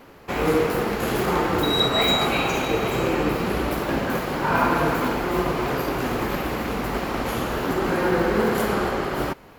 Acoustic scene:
subway station